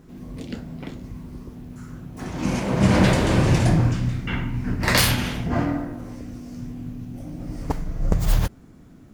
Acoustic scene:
elevator